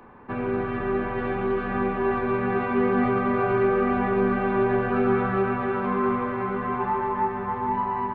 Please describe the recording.
Remnants Of The Past
Just another music piece I feel would fit well during a dream sequence or a memory in a movie scene.
ambiance, ambience, ambient, atmosphere, background, background-sound, Dreamscape, field-recording, general-noise, Horror, Movie, peaceful, screen, soundscape, space, Suspense